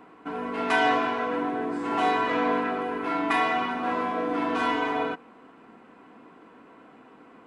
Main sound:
bell